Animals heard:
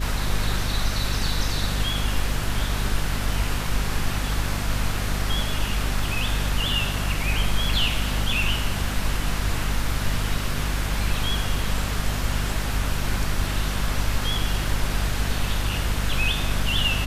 Ovenbird, Red-eyed Vireo, Scarlet Tanager